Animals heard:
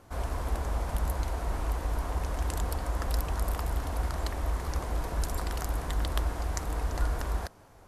American Crow